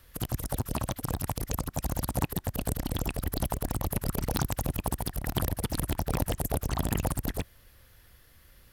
Water bubbles loop
Water bubbles (or lava, if slowed down) recorded with H1Zoom. I'd appreciate a comment if you use it. Love!
bubbling, slurping, underwater, bubbly, liquid, boiling, chemical, fizzy, gas, potion, water, looping, bubbles, submerged, carbonated, acid, loop, lava, bubble